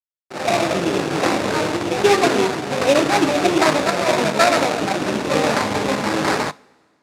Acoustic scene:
restaurant